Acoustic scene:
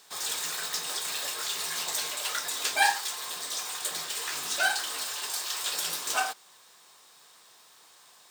restroom